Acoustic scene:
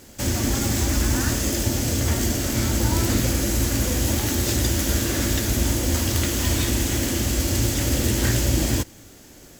restaurant